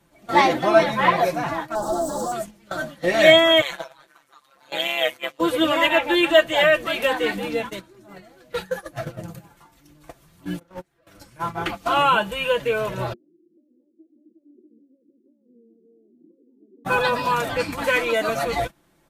Nepalese voices
Conversations outside, recorded on iphone
field-recording, Nepal, voices, people